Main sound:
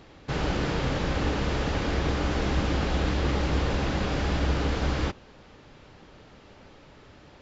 fan